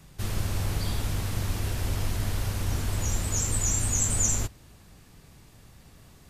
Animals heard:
Black-and-white Warbler, Yellow-bellied Flycatcher